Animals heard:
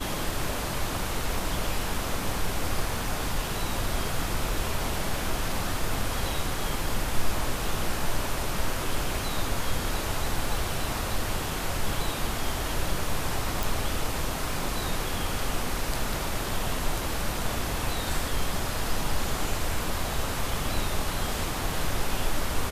Black-capped Chickadee, Ovenbird